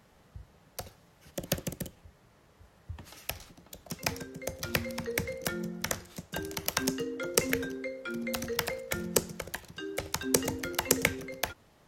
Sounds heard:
keyboard typing, phone ringing